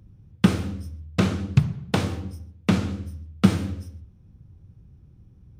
Midnight Drum 88bpm
Slow heavy rock drums 88bpm. good slow rock jams. Drums with add congos
88bpmm, congo, heavy, rock, Slow